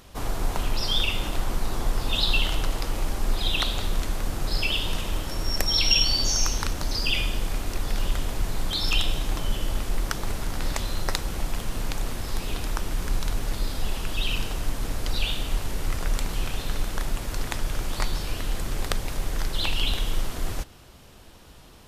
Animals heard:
Black-throated Green Warbler, Red-eyed Vireo